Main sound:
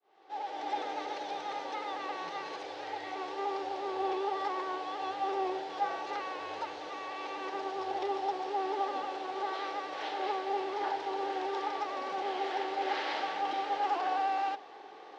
mosquito